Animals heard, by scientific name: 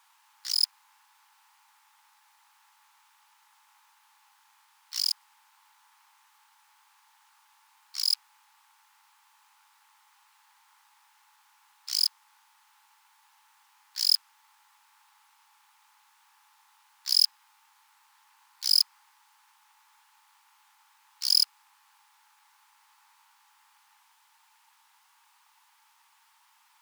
Gryllus assimilis